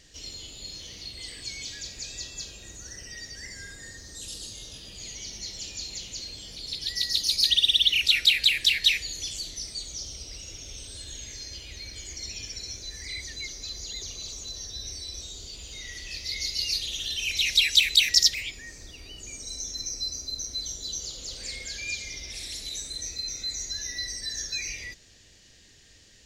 Early sunday morning bird concert in a natural forest north of Cologne, Germany, shortly before sunrise. At the end of the recording a chaffinch (fringilla coelebs) singing close to the mic. Vivanco EM35 with preamp into Marantz PMD 671.